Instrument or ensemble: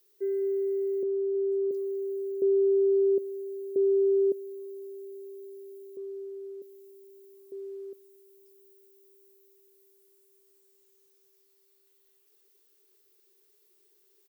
vibraphone